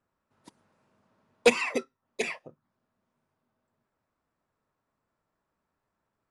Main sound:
cough